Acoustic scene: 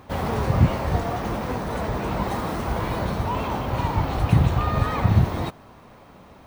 residential area